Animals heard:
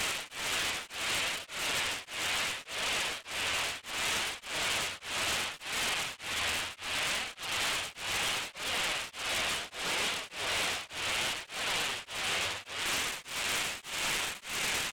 Black-capped Chickadee, Northern Cardinal